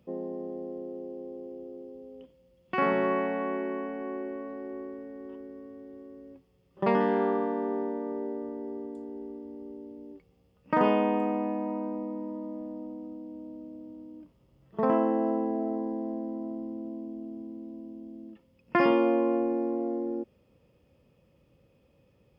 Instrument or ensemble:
electric guitar